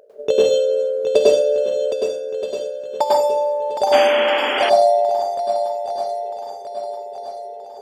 Yamaha PSS-370 - Sounds Row 4 - 14
Recordings of a Yamaha PSS-370 keyboard with built-in FM-synthesizer
FM-synthesizer, Keyboard, PSS-370, Yamaha